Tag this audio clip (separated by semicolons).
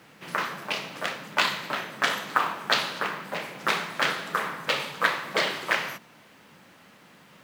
female; footsteps